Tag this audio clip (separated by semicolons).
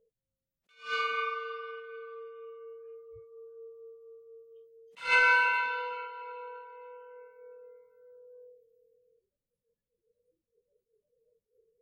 church; bells